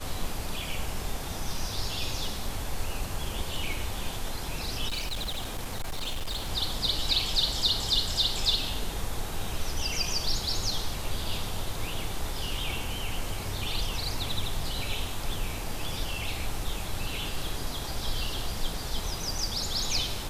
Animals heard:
Chestnut-sided Warbler, Mourning Warbler, Ovenbird, Red-eyed Vireo, Scarlet Tanager